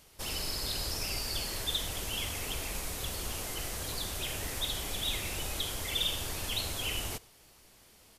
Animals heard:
Black-headed Grosbeak, Orange-crowned Warbler